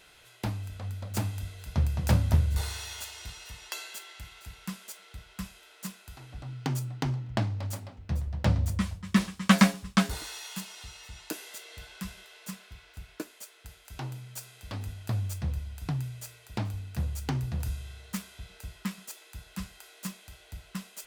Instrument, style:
drum kit, latin